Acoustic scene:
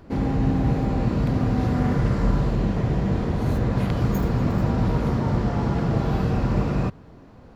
subway